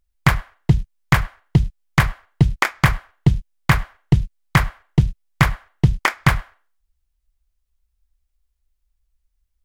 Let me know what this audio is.
Dance loop 140bpm
Clap, Drum, House, Electro, Kick, Dance, Loop, EDM, Techno